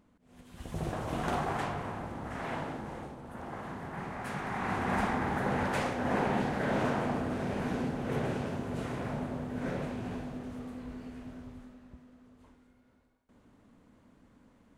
The microphone doesn't move, plagazul runs next to a wavy metal construction work sheet and touches his hand to it.
construction, metal-sheet, resonate, rubbing